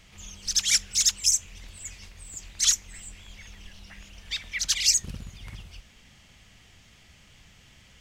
arguing birds
Birds (mostly thrushes) arguing over food on a snowy but sunny day in Reykjavik, Iceland.
thrush, reykjavik, iceland, suburb, winter